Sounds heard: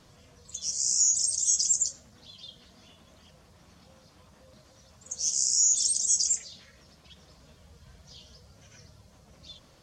bird vocalization and bird call and bird song, bird, wild animals, animal